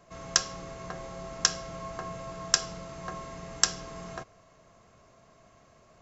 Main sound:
valve